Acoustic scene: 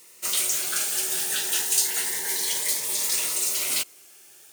restroom